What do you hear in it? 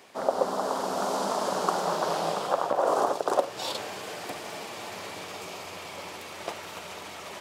Russian military car UAZ patriot arrives and stops. Skidding on the gravel road, idling, door closing.
jeep, stop, vehicle